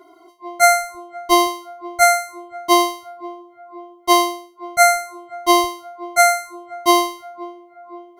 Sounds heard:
ringtone, telephone, alarm